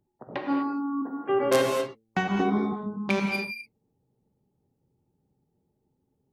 CASIO SK BRAINGLITCH
Loop created by a casio SK series with a clock bending to it's sound computer. it was not edited by any means, exept for being cut to a single repetition of what this keyboard was repeating.